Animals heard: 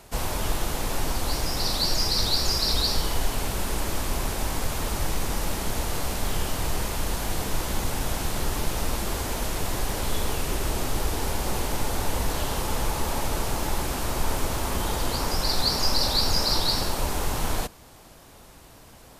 Common Yellowthroat